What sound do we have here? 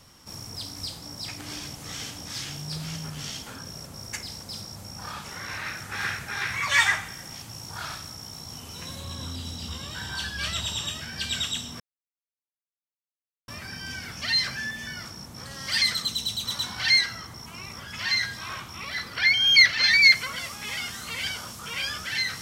Recorded at the Dallas Zoo. This is in the Bird Valley. The main part of this exhibit contains a large aviary that houses various waterbirds and parrots. In the recording can be heard various macaws, gulls, and spoonbills as well as wild grackles. A zookeeper was cleaning the aviary during the recording.
aviary, cleaning, field-recording, flying, gull, macaw, parrots, spoonbill, valley, water, zoo